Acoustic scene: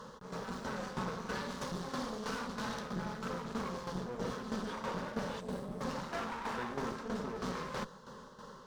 cafe